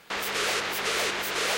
The Mute Synth 2 is mono, but I have used Audacity cut and put together different sections of a recording to obtain a stereo rhythmic loop.
seamless-loop, Mute-Synth-II, rhythm, rhythmic, noise, Mute-Synth-2, stereo